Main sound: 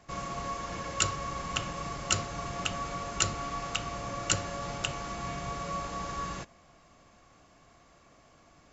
valve